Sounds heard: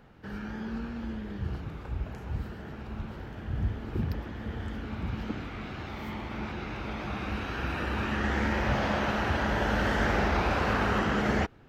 footsteps